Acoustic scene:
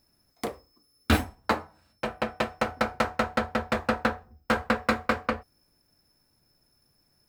kitchen